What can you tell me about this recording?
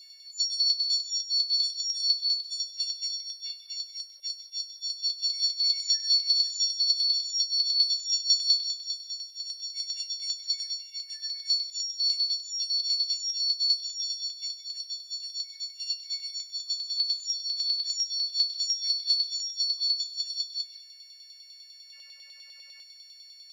Sunrise recording made by Genevieve Rudd in Gorleston, May 2020.